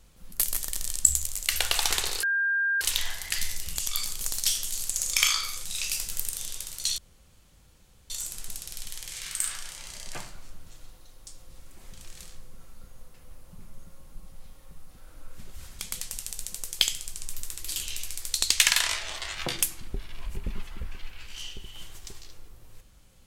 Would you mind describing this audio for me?
Rolling of marbles on tile floor